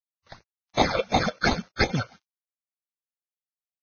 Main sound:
cough